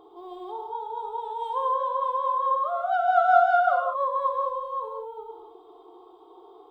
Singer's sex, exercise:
female, arpeggios